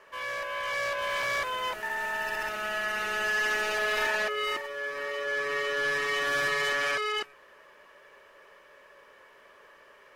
Short guitar riff inverted with some echo which gives a industrial impression...
psychedelic, guitar, industrial, echo